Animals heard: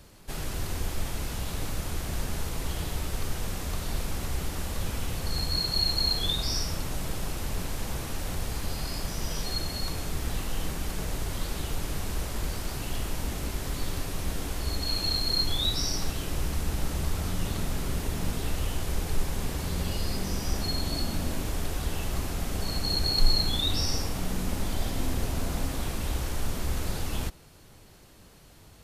Black-throated Green Warbler, Red-eyed Vireo